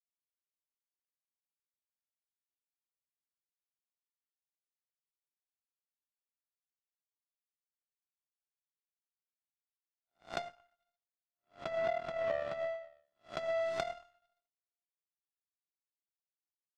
A piano motif in FMaj; at 140BPM.